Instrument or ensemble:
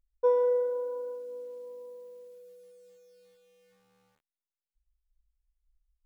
dan tranh